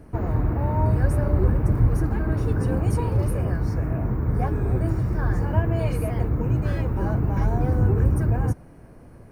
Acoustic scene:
car